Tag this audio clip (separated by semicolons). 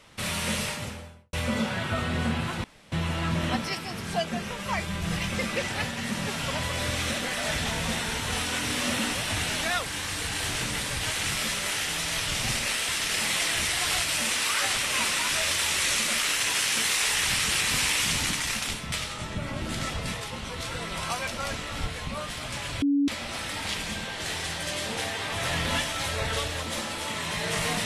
crowds; festival; fireworks; karnavires; malta; performance; poland; poznan; street; theatre